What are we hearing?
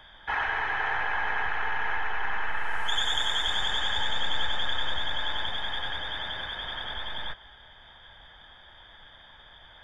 another remix of reinsamba's nightingale2 track made for Slug (37,2° C): granulator, delay, reverb, pitcher, loudness maximizer, compressor. take care, it can be loud at times